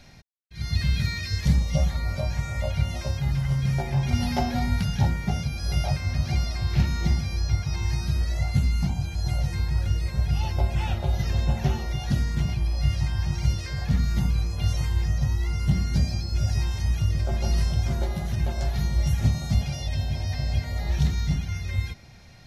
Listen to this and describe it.
Bagpipers playing at an outdoor Irish festival
St-Patricks-Day, Bagpipes, music